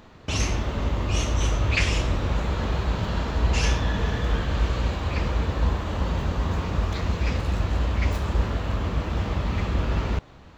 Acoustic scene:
park